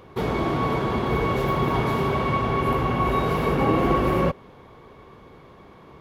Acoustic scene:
subway station